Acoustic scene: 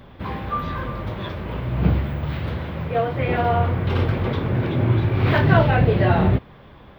bus